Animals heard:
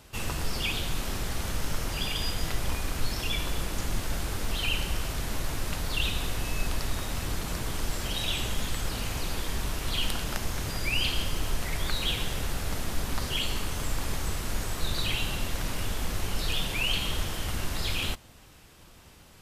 Black-throated Green Warbler, Blackburnian Warbler, Great Crested Flycatcher, Hermit Thrush, Red-eyed Vireo